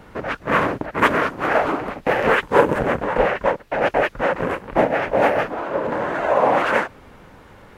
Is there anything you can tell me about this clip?
Foam Microphone Wind Screen 02
ASMR, foam, handling, pulling, scrape, scraping, scratch, scratching, touching